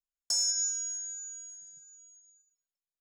a sound of a metal object striking the glaze, heavily reverberated
metal, reverb